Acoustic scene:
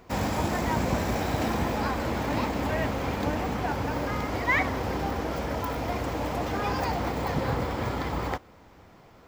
street